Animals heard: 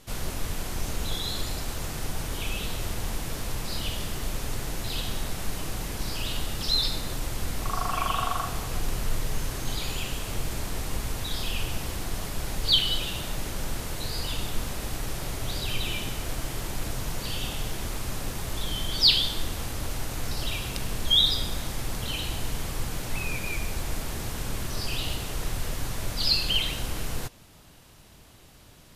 Blue-headed Vireo, Hairy Woodpecker, Red-eyed Vireo, Unknown